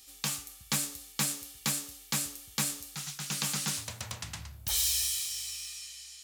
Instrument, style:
drum kit, punk